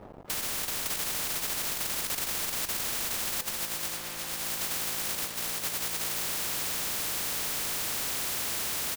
A piano improvisation